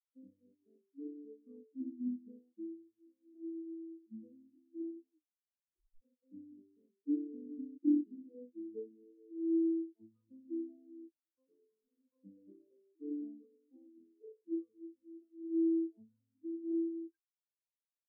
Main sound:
guitar